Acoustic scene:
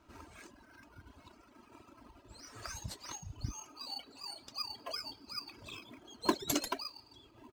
residential area